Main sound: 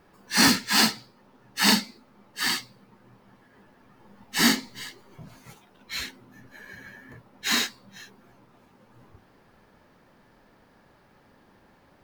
sniff